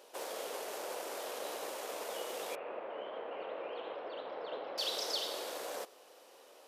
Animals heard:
Ovenbird, Red-eyed Vireo, Scarlet Tanager